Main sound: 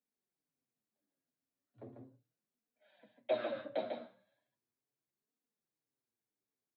cough